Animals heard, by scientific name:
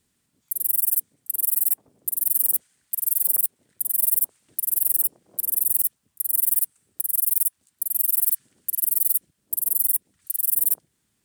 Eugaster guyoni